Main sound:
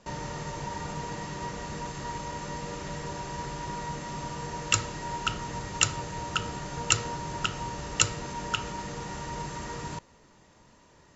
valve